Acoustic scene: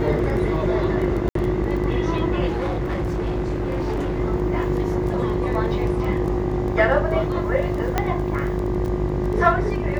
subway